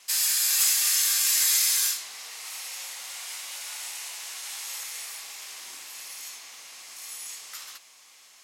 disc grinder buzz alley Montreal, Canada
buzz, alley, grinder, disc